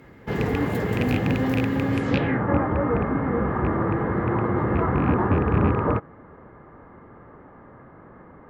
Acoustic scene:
subway